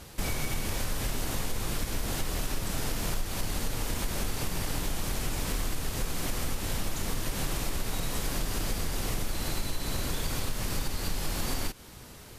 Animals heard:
Blue Jay, Winter Wren